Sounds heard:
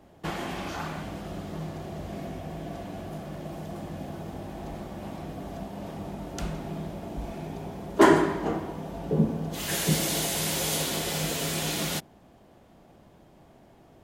running water, toilet flushing